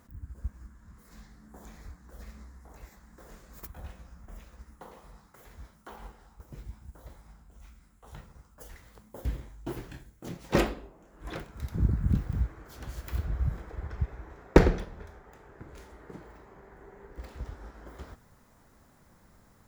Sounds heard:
door open close, footsteps